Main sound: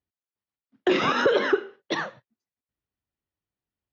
cough